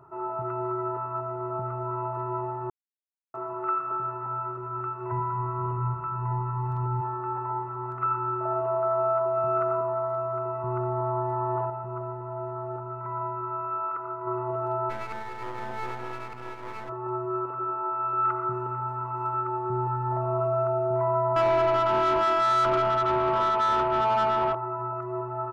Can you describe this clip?
Stumbling, you find a clearing. There is a key on the ground near a smoldering fire. There is a path to the West...
ambient, atmosphere, cinematic, delicate, emotional, lonely, mysterious, piano, relaxing, rhodes